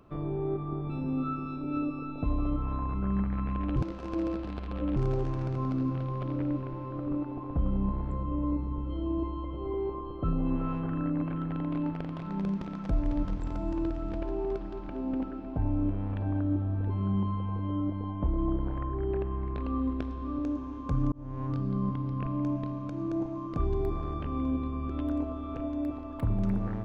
BCO - tram ride on a sunny day - 2022-08-12
A drifting melodic patch with filtered percussion.
ambient, drone, experimental, idm, melodic, modular, rack, relax, relaxing, soundscape, synthesis, vcv